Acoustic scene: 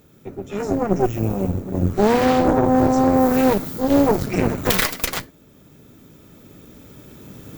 car